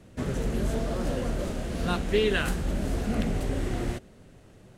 Fleamarket at Feria St (known also as 'El Jueves') in Seville, voices speaking in Spanish. Recorded during the filming of the documentary 'El caracol y el laberinto' (The Snail and the labyrinth) by Minimal Films. Shure WL183 into Olympus LS10 recorder.